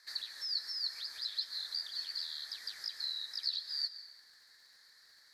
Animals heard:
Eurasian Skylark